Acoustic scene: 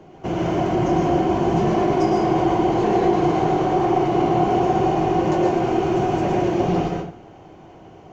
subway